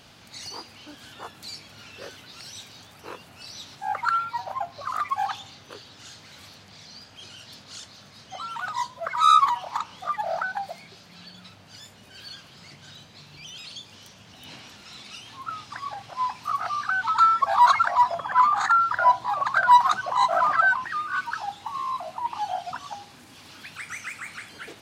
Magpies are intelligent birds, quickly training humans to feed them. Against a backdrop of parrots and noisy-miners (0:52 for a clear example), a couple of magpies on my front lawn are eating cheese scraps I threw out. One turns to face me (about 1 meter away) and starts carolling, later when the cheese runs out he gets a bit grumpy (1:30) and starts to squak. The light grunting you can hear is also a magpie sound (three magpies are eating most of the time), they are communicating amongst themselves. Toward the end (1:18 + 1:34 one magpie flys away then another).